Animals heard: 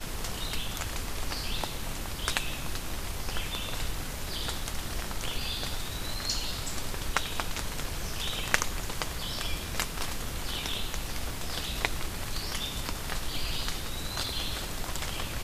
Eastern Wood pewee, Red-eyed Vireo